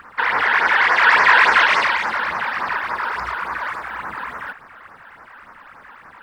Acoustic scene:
street